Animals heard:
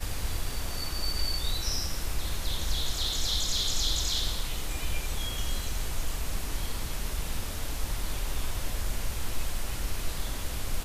Black-throated Green Warbler, Hermit Thrush, Ovenbird